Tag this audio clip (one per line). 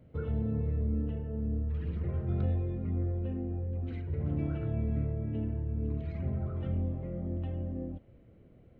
run
haunted